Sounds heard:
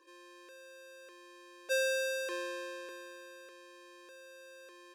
ringtone, telephone, alarm